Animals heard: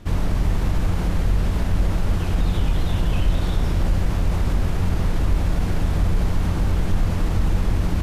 Purple Finch